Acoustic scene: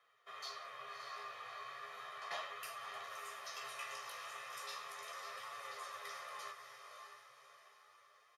restroom